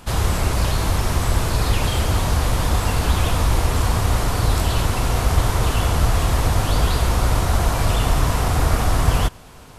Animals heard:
Red-eyed Vireo